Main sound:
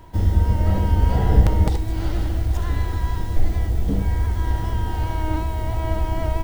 mosquito